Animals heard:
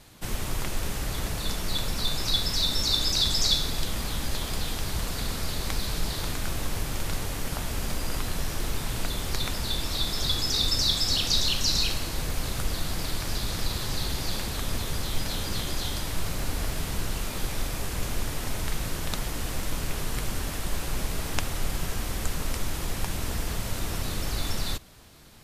Black-throated Green Warbler, Ovenbird